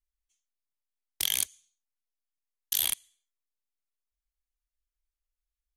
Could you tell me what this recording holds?
Winding up a kitchen clock. Recorded straight to the pc, I added some reverb later.
winding-up, windup